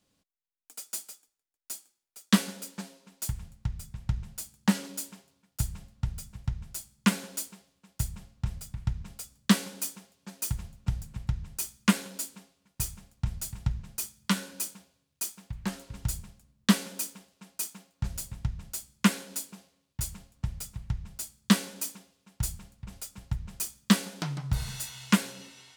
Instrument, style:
drum kit, hiphop